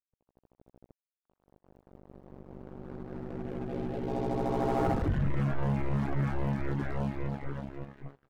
movie logon
This is a short motif typical of the sound heard at
the beginning of any movie when the movie studio's
logo is shown. Made with Audacity's pluck rendering.
cinema, dramatic, logo, movie